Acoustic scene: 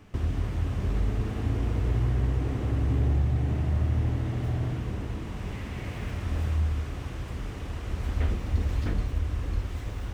bus